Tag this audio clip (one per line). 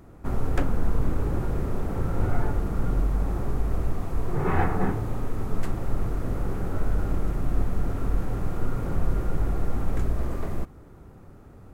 Field-Recording
Finland
Finnish-Broadcasting-Company
Luonto
Nature
Soundfx
Suomi
Tehosteet
Tuuli
Tuulimylly
Wind
Windmill
Yle
Yleisradio